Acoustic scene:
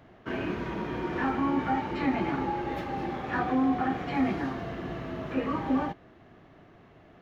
subway